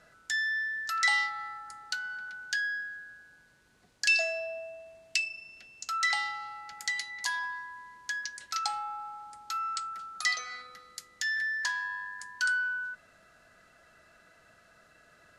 The sound of a pull-cord toy playing the end of nursery rhyme, Row, Row, Row Your Boat.